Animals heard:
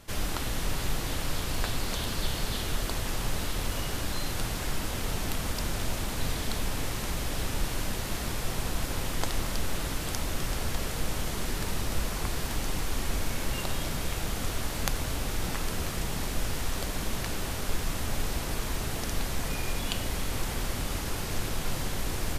Hermit Thrush, Ovenbird